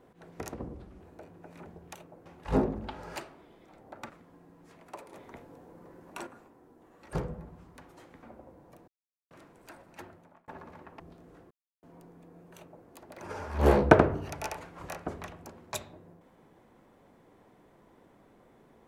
Near Door 1 (Slow)
Sound of a wooden door open and close from a close distance. Slow version.
close, closing, creak, door, near, open, slow, wood